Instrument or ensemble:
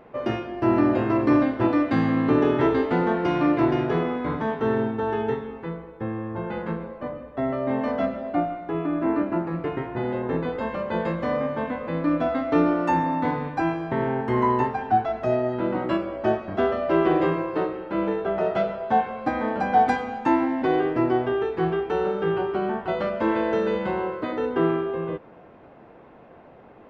solo piano